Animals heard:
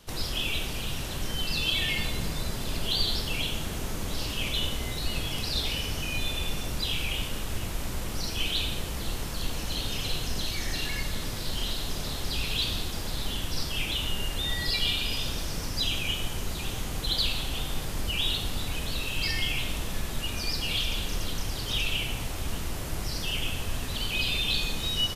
Hermit Thrush, Ovenbird, Red-eyed Vireo, Wood Thrush